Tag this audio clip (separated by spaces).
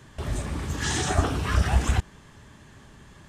05-ambiente 1 No Of Paisaje Palmira Proyect SIAS Sonoro Sounds Soundscape Toma